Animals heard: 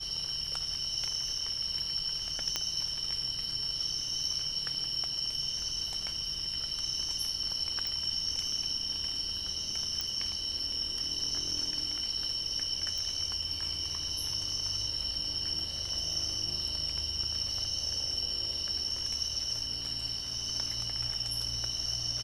White-eared Ground-Sparrow